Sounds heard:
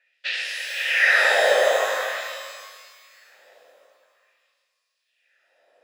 explosion